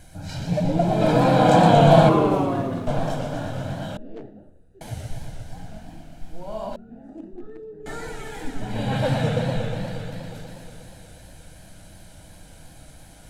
small group laugh 5
A group of about twenty people laughing during a presentation.Recorded from behind the audience using the Zoom H4 on-board microphones.
audience, dry, female, field-recording, funny, group, laugh, male